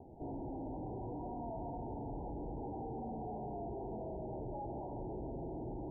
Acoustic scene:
subway